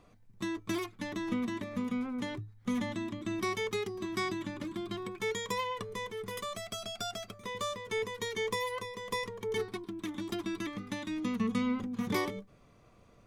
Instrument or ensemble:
acoustic guitar